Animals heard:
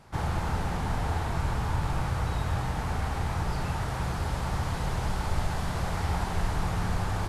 Gray Catbird